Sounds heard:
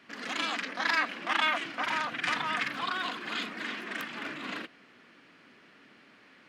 gull and seagull, bird, wild animals, animal